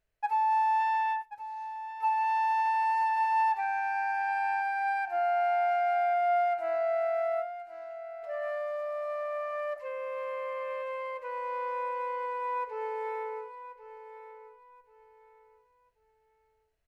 Flute - A natural minor
Part of the Good-sounds dataset of monophonic instrumental sounds.
instrument::flute
note::A
good-sounds-id::6930
mode::natural minor